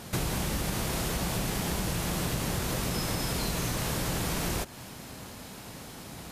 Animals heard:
Black-throated Green Warbler